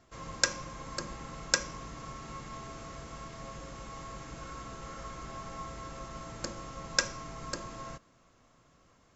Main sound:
valve